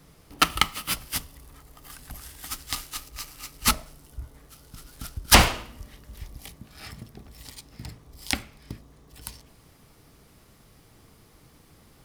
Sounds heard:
domestic sounds and home sounds